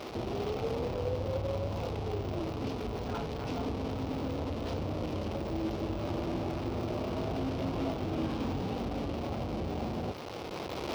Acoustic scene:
bus